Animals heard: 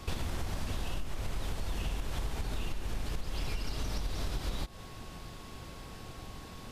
Chestnut-sided Warbler, Magnolia Warbler, Mourning Warbler, Red-eyed Vireo